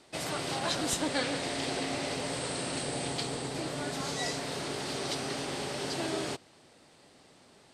Slurpy machines, hot dog rollers, and occasionall sandy flip flop inside a convenience store next to the park at the beach with a DS-40 and a lust for sound.
interier, convenience, ambiance